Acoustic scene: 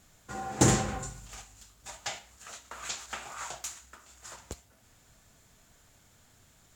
restroom